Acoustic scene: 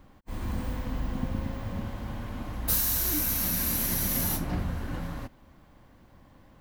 bus